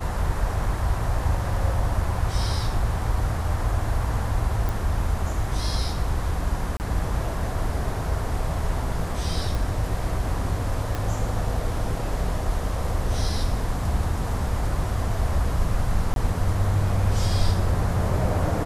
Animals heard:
Gray Catbird